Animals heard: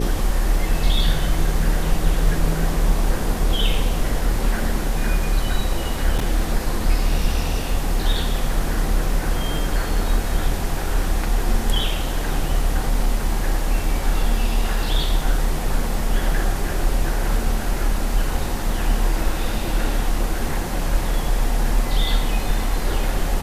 Blue-headed Vireo, Hermit Thrush, Northern Parula, Red-winged Blackbird